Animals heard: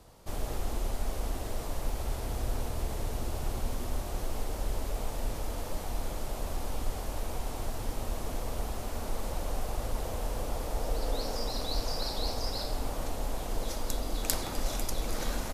Common Yellowthroat, Ovenbird